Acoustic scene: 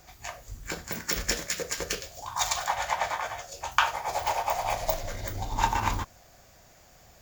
restroom